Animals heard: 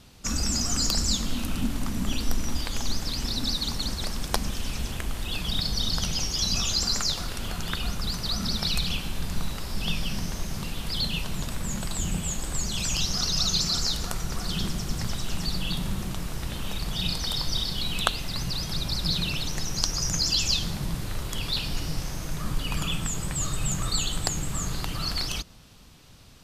American Crow, Black-and-white Warbler, Black-throated Blue Warbler, Black-throated Green Warbler, Chestnut-sided Warbler, Mourning Warbler, Red-eyed Vireo, Tennessee Warbler, Yellow-rumped Warbler